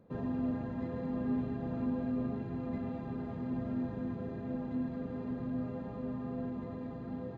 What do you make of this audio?
Inspired by Erokia's tutorial here:
I did not use Paul's Extreme Sound Stretch, but rather took an original recording of a Glockenspiel (with a lot of reverb), and set the playback rate to around 20% its original value. This stretching was combined with use of the following plugins:
Valhalla Space Modulator
NI Phasis
TDR Nova GE
IM Wider
TAL Reverb 4
Soundspot Velo2 Limiter
ambience, ambient, atmosphere, dark, deep, drone, effect, electronic, experimental, fx, pad, processed, sci-fi, sound-design, soundscape, texture